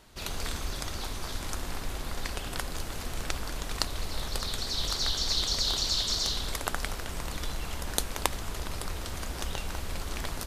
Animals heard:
Ovenbird, Red-eyed Vireo